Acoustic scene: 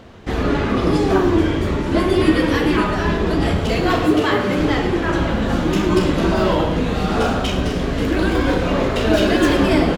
restaurant